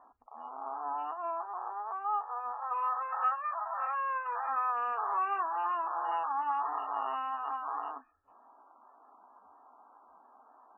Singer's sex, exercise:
female, scales